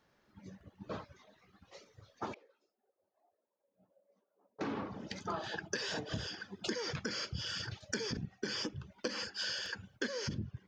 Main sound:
cough